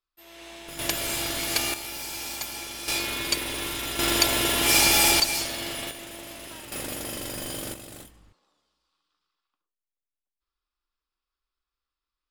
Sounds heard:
hammer, sawing, tools